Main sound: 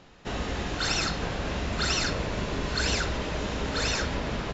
slide rail